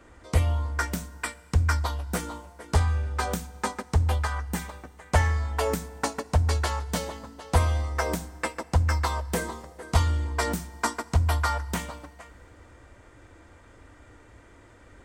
Disco Beat 100 by Music Fish.
disco, rhythm-guitar